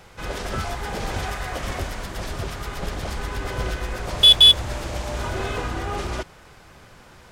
cars and trucks and motorcycles